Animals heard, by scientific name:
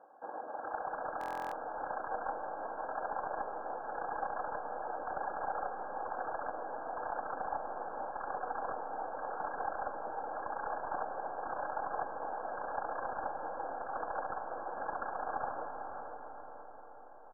Broughtonia domogledi